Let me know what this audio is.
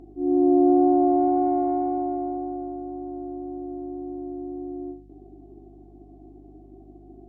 minimoog vibrating F-4
Short vibrating Minimoog pad
pad, slowly-vibrating, minimoog, synth, electronic, moog, short, synthetizer, short-pad, vibrato